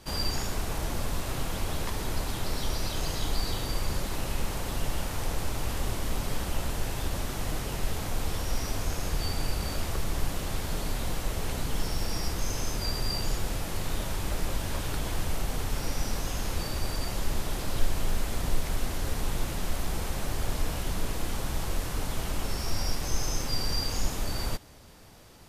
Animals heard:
Black-throated Green Warbler, Ovenbird